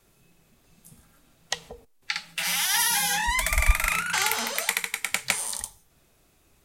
Noisy Door
This is the sound of my wife's old closet door. Recorded with a Zoom H4n St
domestic, door, noise, old, room